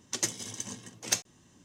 sound of a spinning ashtray. cheap home recording, no processing.
percussion, ashtray